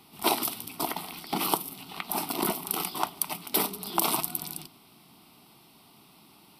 This sound is foot steps on gravel.
gravel, foot, steps